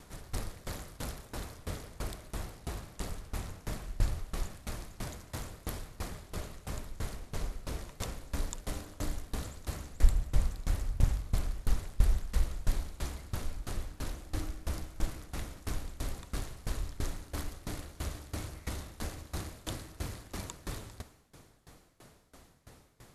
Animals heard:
Mallard, Northern Cardinal